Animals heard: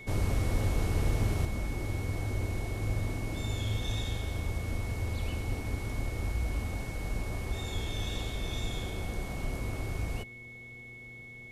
Blue Jay, Red-eyed Vireo